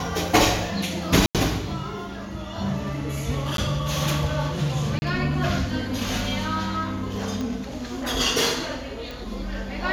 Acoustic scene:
cafe